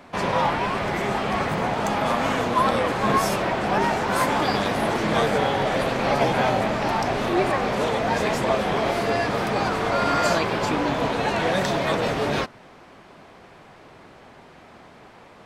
Fenway Park Sep 19 2010
At a Boston Red Sox game, Fenway Park, 19 September 2010. Pizza and hot dog vendors. People in the crowd talking and cheering.